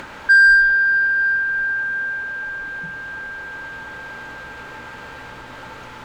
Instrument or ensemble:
tubular glockenspiel